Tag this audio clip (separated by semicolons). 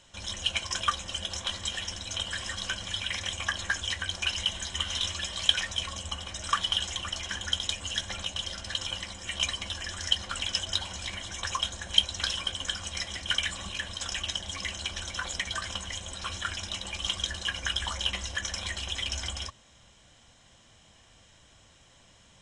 pipe; water; water-spring; field-recording; water-tank; sound-effect; ambient; movie-sound